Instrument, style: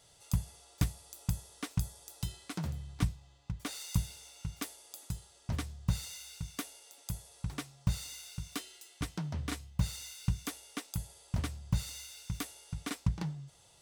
drum kit, jazz